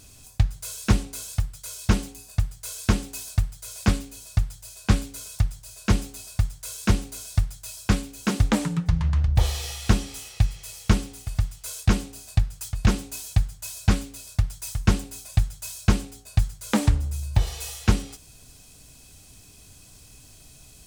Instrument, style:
drum kit, dance